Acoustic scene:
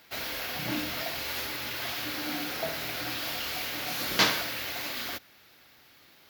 restroom